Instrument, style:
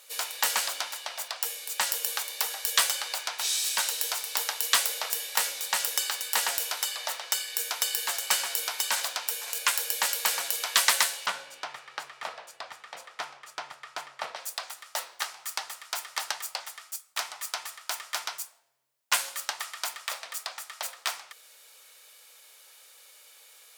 drum kit, latin